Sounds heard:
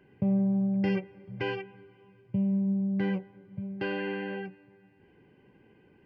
electric guitar, guitar, plucked string instrument, musical instrument, music